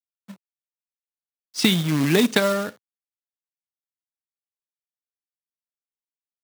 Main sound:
speech